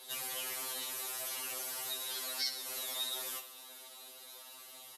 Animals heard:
Eurasian Skylark, Hawaii Amakihi